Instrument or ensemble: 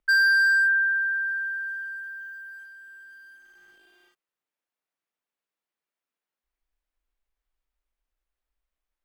glockenspiel